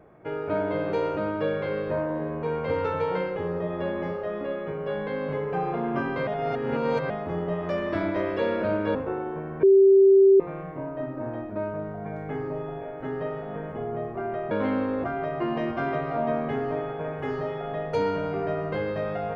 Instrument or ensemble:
solo piano